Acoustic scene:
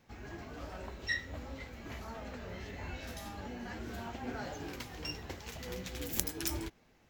crowded indoor